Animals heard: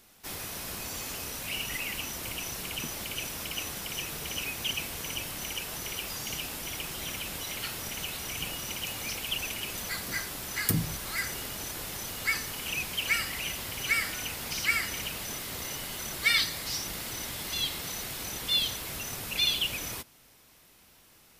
Common Bulbul, Red-fronted Barbet, White-bellied Go-away-bird, Yellow-breasted Apalis